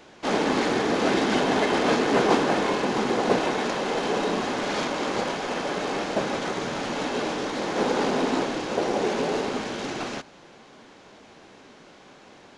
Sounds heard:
train, rail transport, vehicle